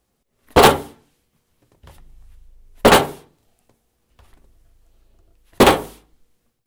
Box On Metal 1
A cardboard box hitting a piece of metal and sliding on it.
box, hits, metal, cardboard, impact